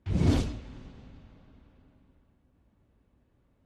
Dramatic Camera Zoom
Camera zoom sound for extra effects for your film.